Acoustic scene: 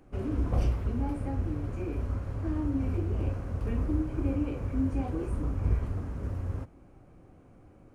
subway